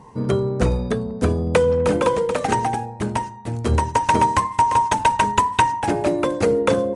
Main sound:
piano